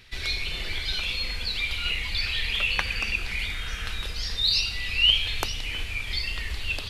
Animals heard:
Apapane, Iiwi, Red-billed Leiothrix